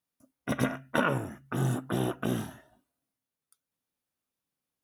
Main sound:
throat clearing